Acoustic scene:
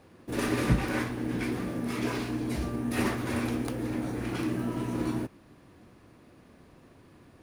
cafe